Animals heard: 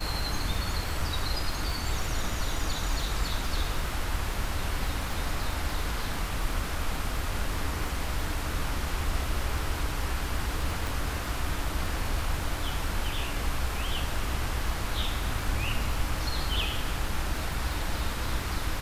Blue-headed Vireo, Ovenbird, Scarlet Tanager, Winter Wren